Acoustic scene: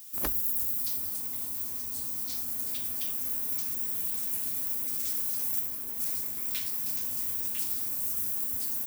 restroom